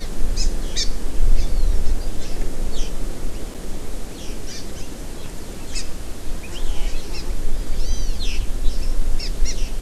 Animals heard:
Hawaii Amakihi